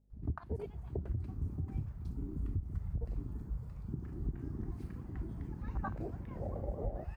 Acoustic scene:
park